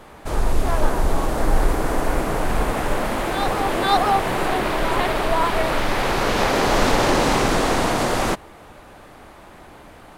I made a few attempts to simulate a stereo beach scene. I copied the file, lowered the volume, swapped the channels offset by half a second (too much) and then mixpasted back over original (with lowered gain as well). Aside from the obvious delay on the human voices and obvious sounds, it seems to have worked good enough for me.
surf, waves, beach